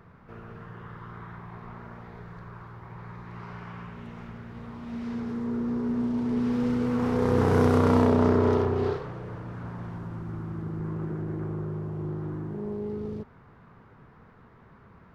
Sound of a Mustang GT500. Recorded on the Roland R4 PRO with Sennheiser MKH60.